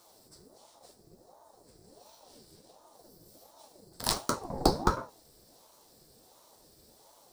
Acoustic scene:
kitchen